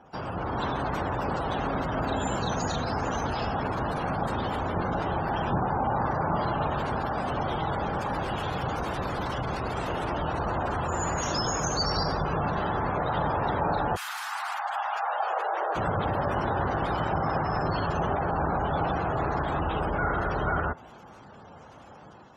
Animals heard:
American Crow, Brown Creeper, Red-eyed Vireo